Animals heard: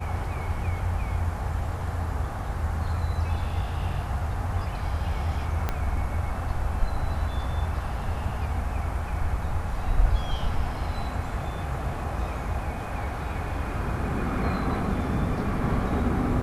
Black-capped Chickadee, Blue Jay, Red-winged Blackbird, Tufted Titmouse, White-breasted Nuthatch